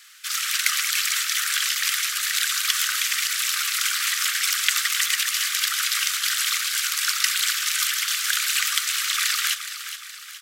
Melted snow 081115T2155
This recording was made 15 Nov 2008 at 21:55 when I was walking my dog. At a distance I heard running (melted) water so I took my H2 and went to the place where the sound originated from. Recorded at GPS coordinates N59 16.303 E18 04.460.
water, field-recording, flow